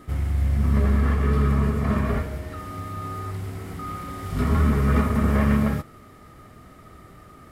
Construction. Continuous engine Small paving roller, low growl, roar. Traffic. Recorded with iPod, Belkin TuneTalk Stereo; no audio compression. Delivery truck passes, 1:20. Engine idle down 1:28. Moderate traffic, cars passing, esp. from 1:38.